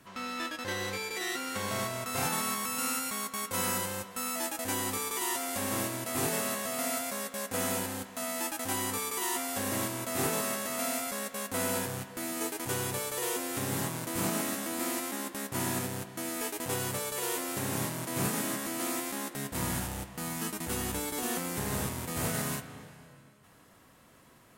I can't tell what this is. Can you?
A short buzzing melody reminiscent of oldschool videogames that starts out low and grating then gets higher and thinner.
synth-loop, atari, 8-bit, videogames, melody, lo-fi, synth-melody, noisy, noisy-melody, gamesounds, noise, videogame, loop